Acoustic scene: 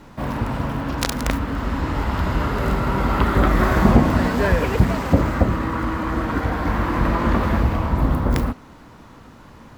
street